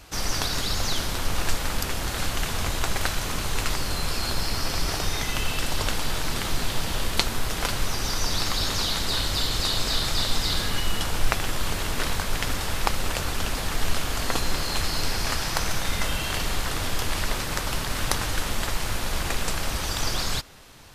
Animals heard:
Black-throated Blue Warbler, Chestnut-sided Warbler, Ovenbird, Wood Thrush